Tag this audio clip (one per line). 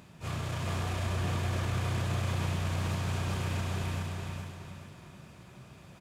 campus-upf
car
centre
comercial
glories
mall
motor
park
parking
shopping
UPF-CS13